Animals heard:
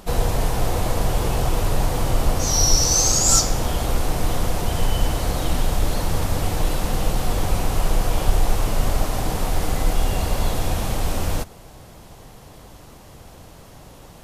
Barred Owl, Hermit Thrush